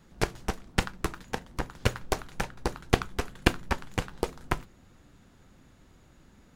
Steps on grass.
ground, foley, steps